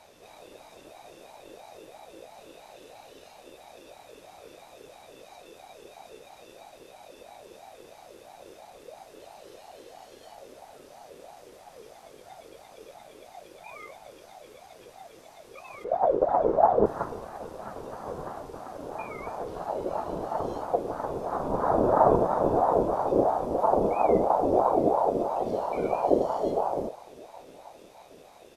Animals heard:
Boat-billed Flycatcher, Long-tailed Manakin